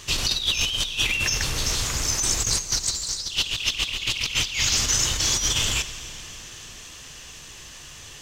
running man
curiously sound of a man that run in a cross country recorded with the Marants pmd 660 and internal microphone
birds, country, man, running